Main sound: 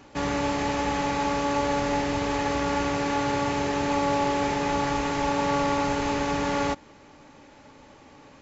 fan